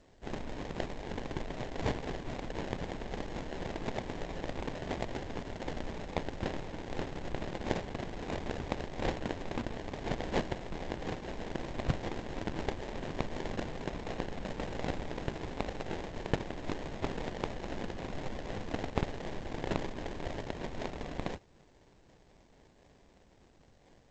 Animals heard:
Hawaii Amakihi